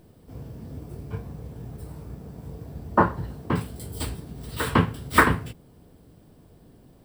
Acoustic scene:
kitchen